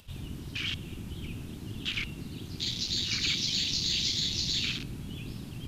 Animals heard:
Ovenbird, Red-eyed Vireo